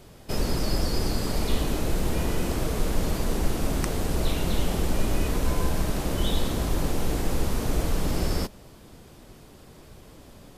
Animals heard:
Black-throated Green Warbler, Blue-headed Vireo, Red-breasted Nuthatch, Yellow-rumped Warbler